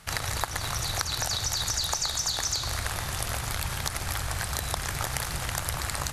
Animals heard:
Black-capped Chickadee, Ovenbird